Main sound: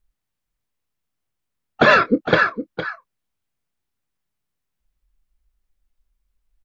cough